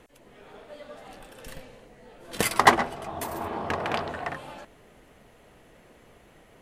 This sound is when someone plays “Futbolin” and the balls fall down in the tray.
campusupf, cafeteria, UPFCS12